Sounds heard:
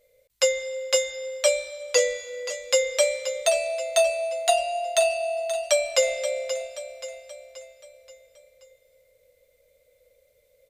doorbell, door, domestic sounds and home sounds, alarm